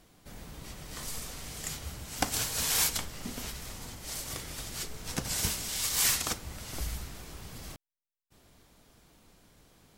Putting socks on/off on ceramic tiles. Recorded with a ZOOM H2 in a bathroom of a house, normalized with Audacity.